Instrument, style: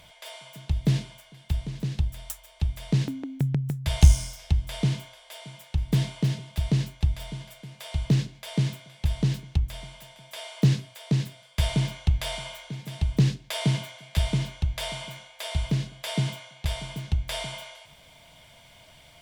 drum kit, funk